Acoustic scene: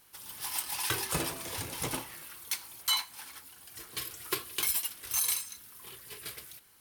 kitchen